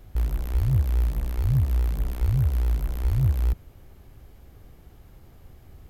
bassline newater
I want to incorporate this into my next song. Hopefully it will work at around 98 bpm. This one is not filtered compared to the one that has "deeper" in the title. More noise in this here version.
bass, throbing, pulse, bassline, riff, pulsing, wah, phaser